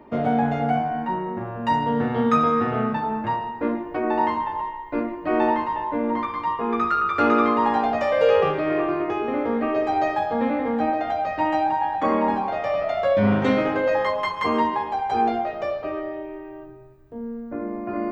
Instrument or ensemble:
solo piano